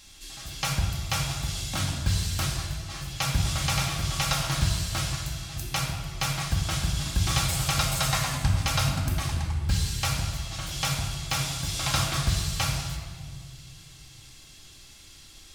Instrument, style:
drum kit, afrobeat